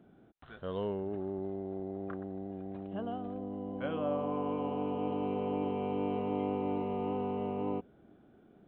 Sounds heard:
singing, human voice